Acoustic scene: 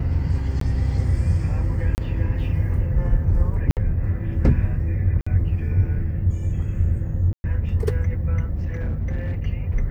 car